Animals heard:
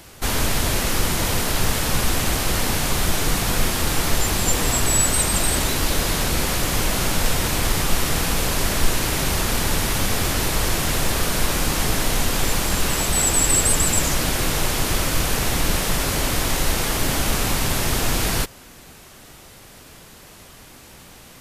Golden-crowned Kinglet